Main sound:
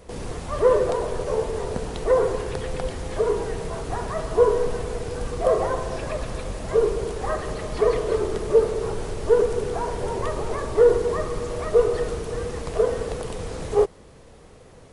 dog bark